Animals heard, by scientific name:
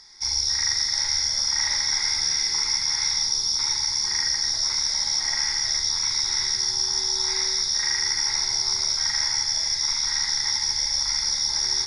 Boana albopunctata, Boana lundii